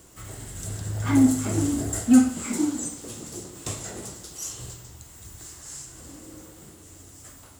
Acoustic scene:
elevator